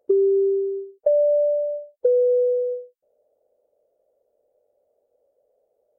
A320 tritone chime
This tri-tone chime can be heard on some Airbus aircraft. It is used when the crew is about to make an announcement.
A320, Aircraft, Airplane, Announcement, Captain, Chime, Plane, Seatbelt